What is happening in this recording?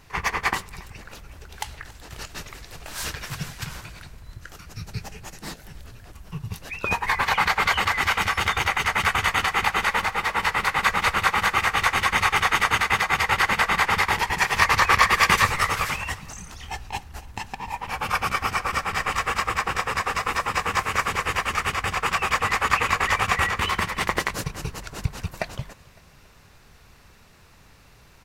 Dog panting 20090425T1417
After a walk with my labrador retriever, Atlas, in the April sun we sat down in my garden. Atlas panted and I recorded the sound... You hear some birds in the garden as well.